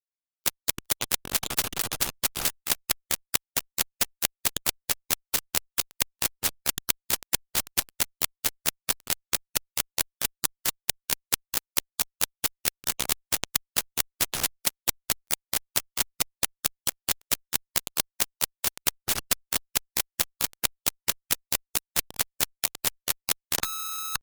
Clockwork Timer 01
Clockwork mechanism ticking type 1. Unedited sound.
bomb, clock, clockwork, escapement, machine, mechanism, tic, tick, ticking, time, timepiece, timer, watch